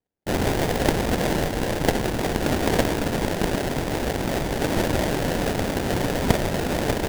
Here is sounds that pupils have recorded at school.
france, lapoterie, rennes, sonicsnaps